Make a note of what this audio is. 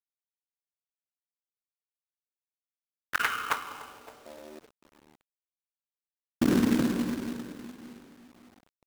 Water pouring with a noise gate, delay, and reverb.